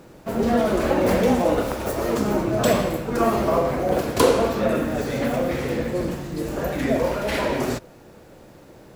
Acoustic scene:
crowded indoor